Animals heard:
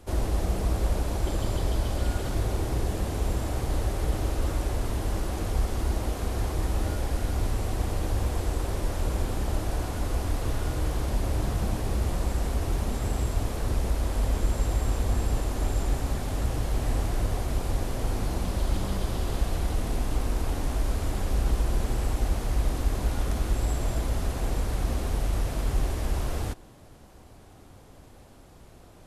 Cedar Waxwing, Northern Waterthrush